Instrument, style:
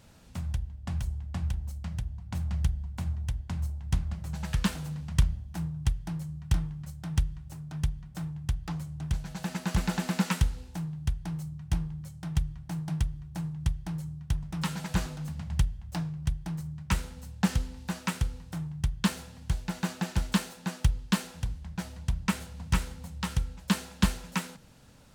drum kit, jazz